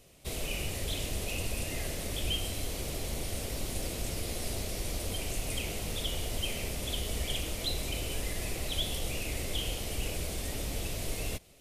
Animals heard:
Black-headed Grosbeak